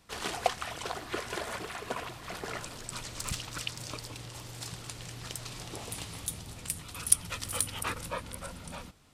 Dog splashing in a lake
My dog Chloe splashing around in the lake at Moraine Hills State Park in Illinois. She sniffs at the mic and shakes water off of herself. Some ambient nature sounds as well.